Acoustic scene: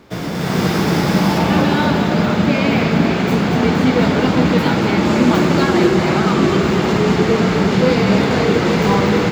subway station